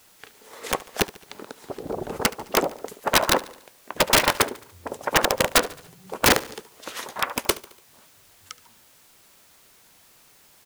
Tossing a paperback book around and flapping the pages. This can be layered to sound like many books are being rustled around or dumped out of a box.